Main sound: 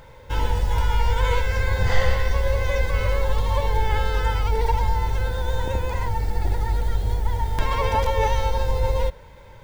mosquito